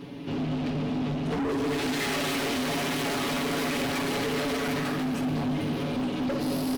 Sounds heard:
running water, toilet flushing